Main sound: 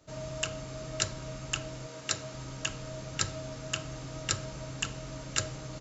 valve